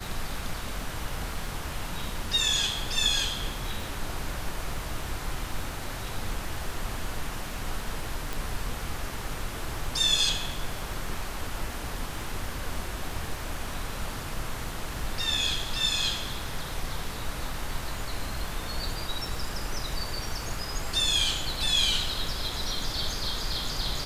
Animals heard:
Blue Jay, Ovenbird, Winter Wren